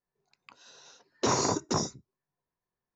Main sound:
cough